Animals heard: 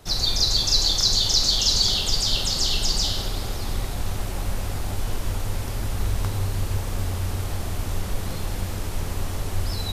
Black-throated Blue Warbler, Chestnut-sided Warbler, Eastern Wood pewee, Hermit Thrush, Ovenbird